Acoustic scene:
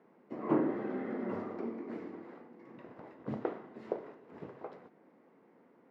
elevator